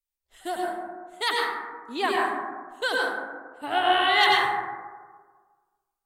Female Grunts For Games
Here is a female grunting in a fight.
Want to use my voice for a game?
clear, crisp, deep, fight, fighting, game, girl, grunt, hd, speak